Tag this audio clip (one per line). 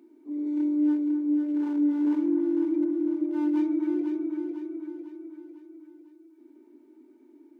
flutes
mellow
feedback
native
chill